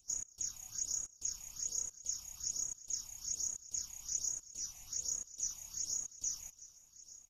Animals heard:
Buff-breasted Wren, Gray-fronted Dove, Little Tinamou